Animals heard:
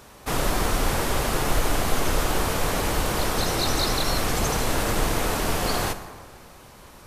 Dusky Flycatcher, MacGillivray's Warbler